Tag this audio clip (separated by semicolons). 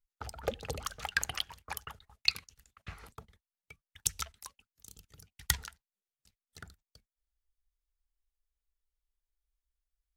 bubble; sticky